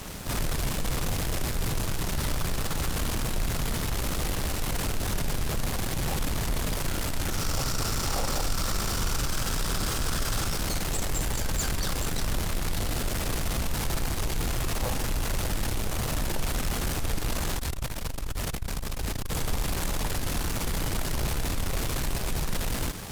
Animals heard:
Red Squirrel